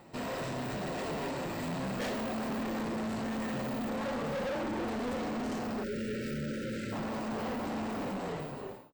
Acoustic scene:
cafe